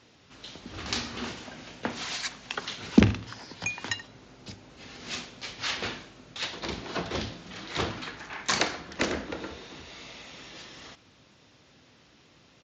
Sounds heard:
cutlery dishes, keyboard typing, window open close